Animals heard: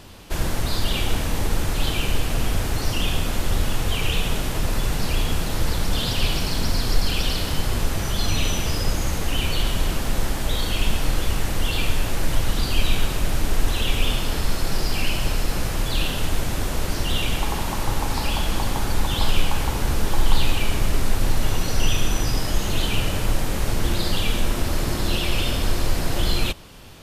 Black-throated Green Warbler, Ovenbird, Pine Warbler, Red-eyed Vireo, Yellow-bellied Sapsucker